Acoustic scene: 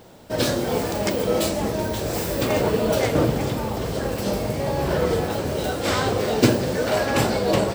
crowded indoor